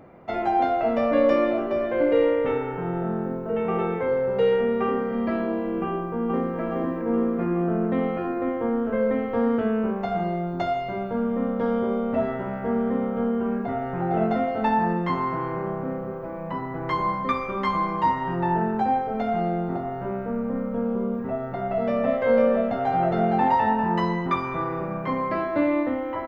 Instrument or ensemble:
solo piano